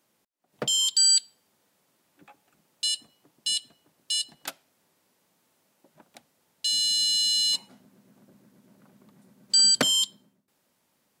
When you select the program on my dishwasher, there is this cool bip. A retro sci-fi vibe.